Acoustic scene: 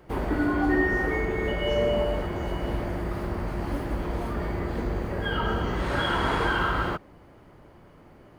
subway station